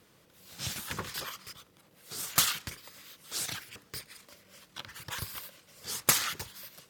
Foley sounds of book browsing recorded in room
includes
- random browsing
- single page turn
- book close, drop
- silence for noise print, correction
Recorder: Tascam HD-P2
Mic: Rode NTG-2
Processing: none